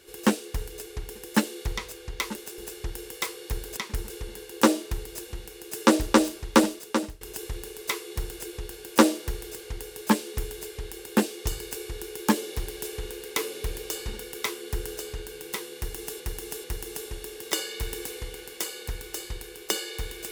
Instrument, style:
drum kit, latin